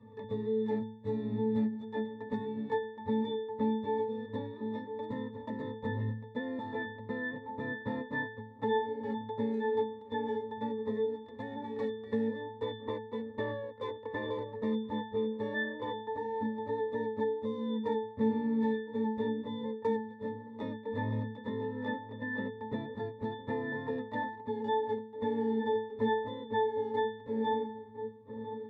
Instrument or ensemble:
acoustic guitar